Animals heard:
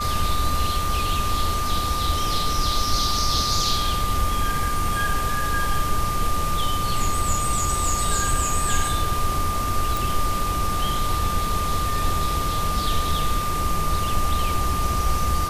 Black-and-white Warbler, Blue Jay, Chestnut-sided Warbler, Eastern Wood pewee, Ovenbird, Red-eyed Vireo